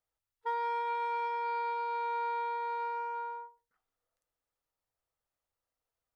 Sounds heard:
wind instrument and woodwind instrument, musical instrument, music